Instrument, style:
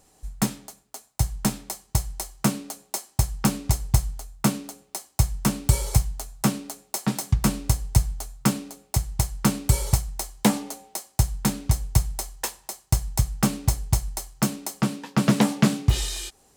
drum kit, rock